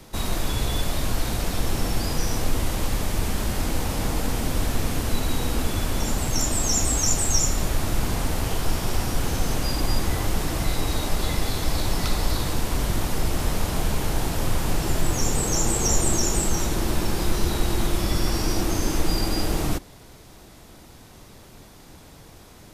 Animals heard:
Black-and-white Warbler, Black-capped Chickadee, Black-throated Green Warbler, Blue Jay, Ovenbird